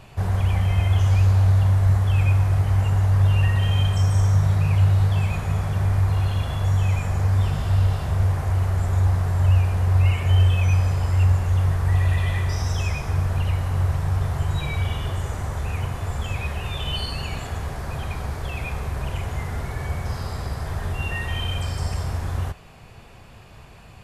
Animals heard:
American Robin, Wood Thrush